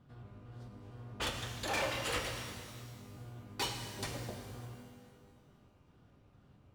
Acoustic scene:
kitchen